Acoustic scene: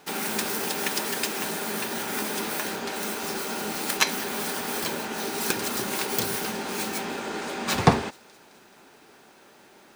kitchen